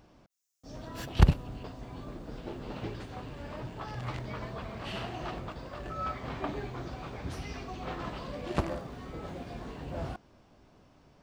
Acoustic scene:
crowded indoor